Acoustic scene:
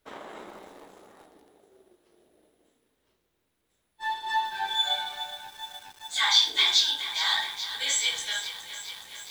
elevator